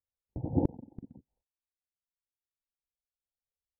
Rock Scrape 2
A stereo field recording of a granite rock being slid along granite bedrock. Rode NT-4 > FEL battery pre-amp > Zoom H2 line-in.
bedrock, field-recording, grind, rock, scrape, stereo, stone, xy